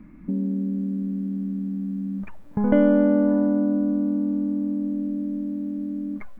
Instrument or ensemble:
electric guitar